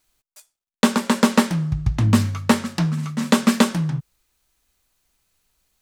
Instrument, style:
drum kit, hiphop